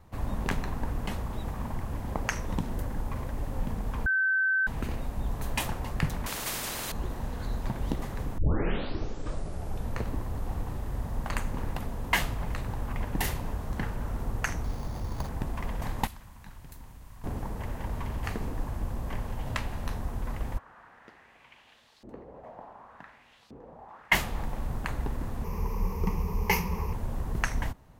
0065 Golf and birds
Playing golf, sounds of the balls and the grills. Birds. Some people talking
20120116